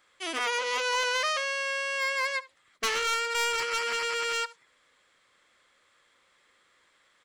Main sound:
saxophone